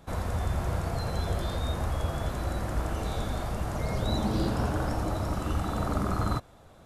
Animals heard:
Common Grackle, Eastern Phoebe, Red-winged Blackbird